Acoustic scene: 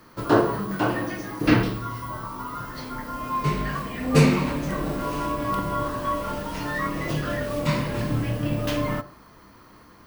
elevator